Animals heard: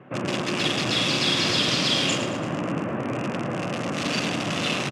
Chipping Sparrow, Eastern Wood pewee, Ovenbird, Unknown